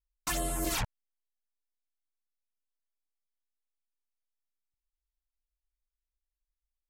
Sween Unwrap 1 (Short)
A short sound that is similar to, but not quite, the scratching of records performed by DJs, played for a very short period of time.
fake, record, scratch, sween, vinyl